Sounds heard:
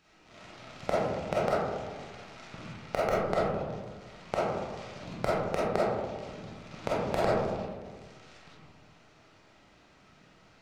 fireworks, explosion